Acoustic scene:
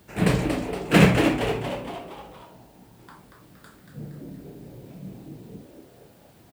elevator